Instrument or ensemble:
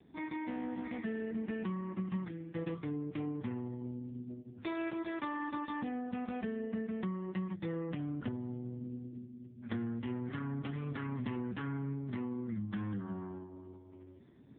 acoustic guitar